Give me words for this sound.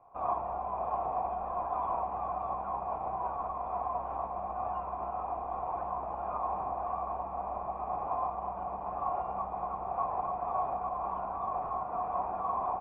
Windy day at the Getaria beach with seagulls flying, Euskadi
Día ventoso en la playa de Getaria con algunas gaviotas volando cerca, Euskadi
Zoom H4n